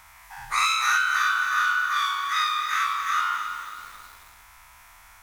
small dog
small, bark, dog, pet, dogs, barking